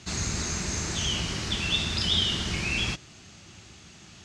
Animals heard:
Black-and-white Warbler, Eastern Wood pewee, Scarlet Tanager